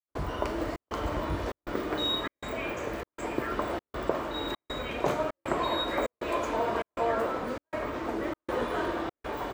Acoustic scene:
subway station